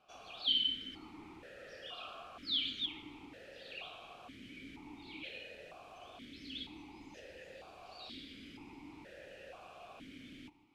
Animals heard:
American Crow, Black-throated Green Warbler, Blue-headed Vireo, Eastern Wood pewee, Song Sparrow